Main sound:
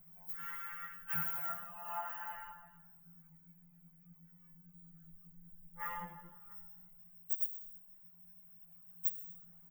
sigh